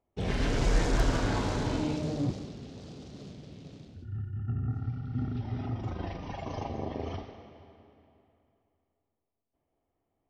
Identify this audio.
Dragon Roar
Something i threw together for a personal project i was working on. I couldn't find any high quality samples of a Dragon so i decided to make my own.
This was created using Ableton and contains the following sounds:
A Dog Growling
A lion Roar
A Horse Grunting
An Elephant Vocalising
A Flamethrower Sound
The combining, layering and processing of the sounds were all done by myself within my DAW.
I hope those of you who find this are able to make great use of it.
Sound-Design, Fantasy, Dragon, Roar, Fire, Growl, Monster